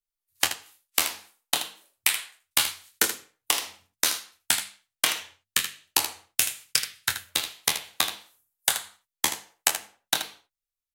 A few hand claps that I captured using zoom h5
*this one was procesed a bit to make them sound a bit bigger
Clap, Drums, field, Hand, recording, room, Zoom